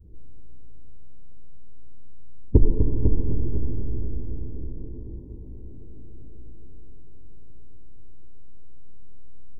High Tension One Beat Sequence
A percussive sound effect created using a Samson USB Studio microphone, an empty cardboard wrapping paper roll, and Mixcraft 5.
Percussion, sound-effect